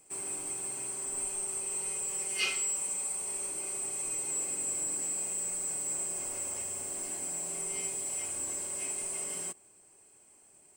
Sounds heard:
drill, power tool, tools